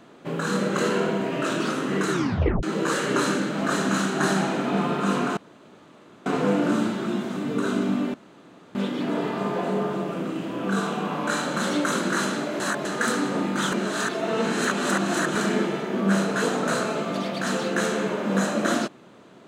group of people singing accompanied with castanets and mandolins, as they passed along a narrow street in old-town Seville. Some bird chirps, voices, church bells and city rumble in background. Recorded from my balcony using an Audiotechnica BP4025 stereo mic (perpendicular to the street's long axis), Shure FP24 preamp, Olympus LS10 recorder
ambiance, castanet, field-recording, folklore, mandoline, seville, south-spain, spanish, voice